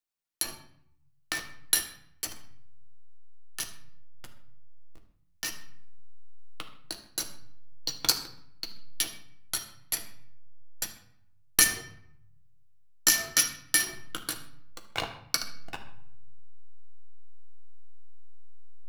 Various utensils clinking on wine glasses. Great for layering.